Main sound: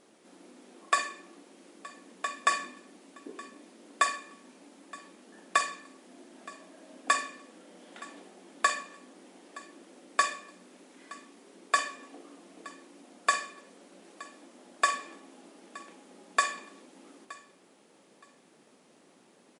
drip